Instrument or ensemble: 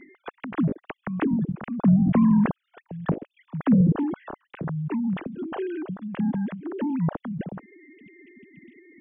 acoustic guitar